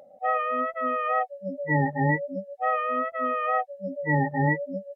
circus freak
This started out as a squeak from a cupboard door and with help from Iris it because this broken down calliope loop from a killer circus.